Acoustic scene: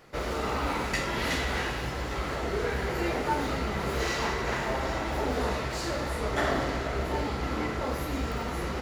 crowded indoor